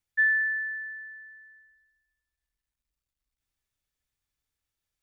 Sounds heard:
piano, keyboard (musical), musical instrument, music